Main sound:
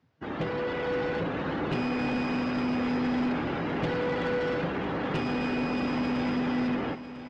slide rail